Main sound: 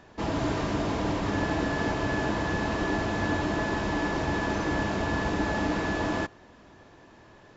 fan